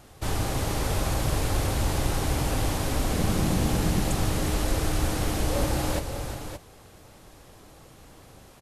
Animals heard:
Barred Owl